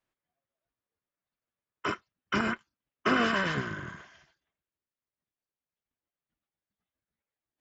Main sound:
throat clearing